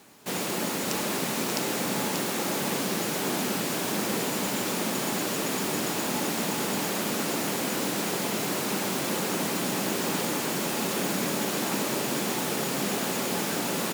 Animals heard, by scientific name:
Chorthippus biguttulus